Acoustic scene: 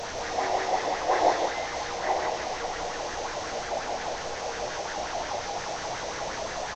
subway